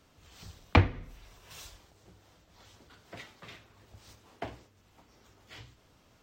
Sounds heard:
keychain, wardrobe drawer open close